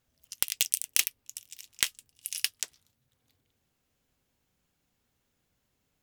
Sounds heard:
crackle, crushing